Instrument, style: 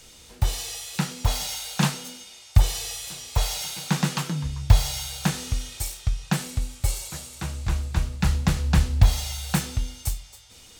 drum kit, rock